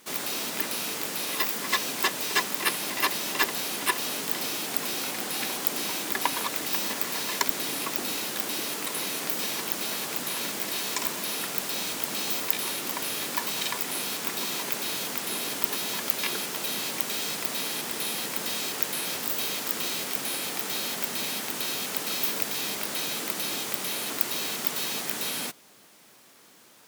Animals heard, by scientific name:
Isophya kraussii